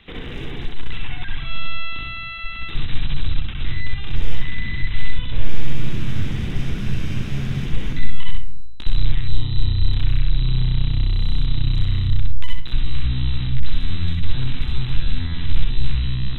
Broken Radar
November 9 2007 Recording Some Guy Recorded In Copter It’s Located In South China Sea! This Recording Is Made On November 9 2007
Radar, Sea, Corrupt, Nuke